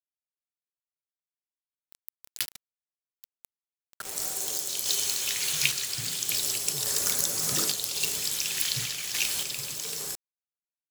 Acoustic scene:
restroom